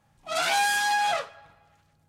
Elephant Trumpets Growls
sound of elephant